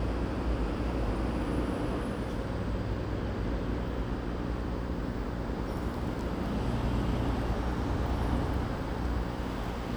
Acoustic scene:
residential area